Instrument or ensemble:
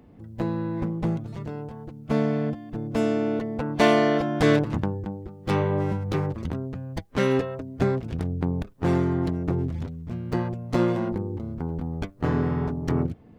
acoustic guitar